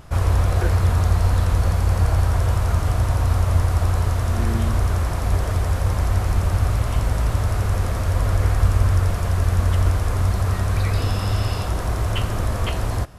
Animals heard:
Red-winged Blackbird